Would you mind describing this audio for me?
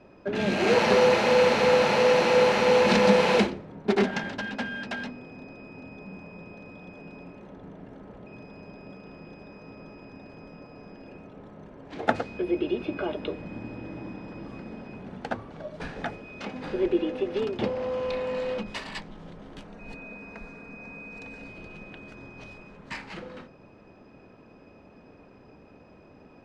russian atm usage